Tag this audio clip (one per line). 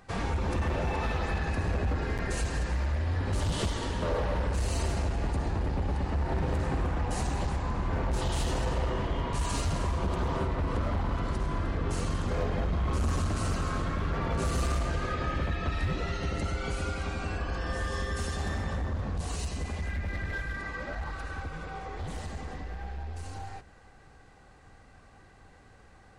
atmosphere
effect
end
experimental
noise
processed